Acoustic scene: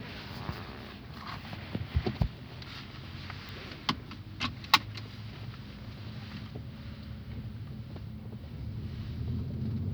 car